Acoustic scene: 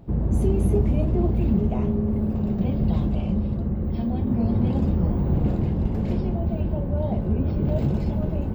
bus